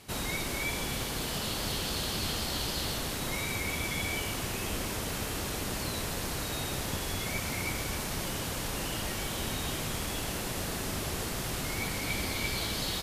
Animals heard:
Black-capped Chickadee, Ovenbird, Tufted Titmouse